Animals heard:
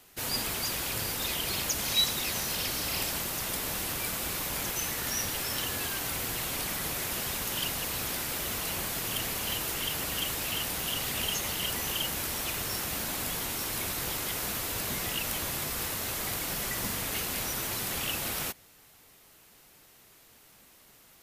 Rufous Chatterer, Yellow-breasted Apalis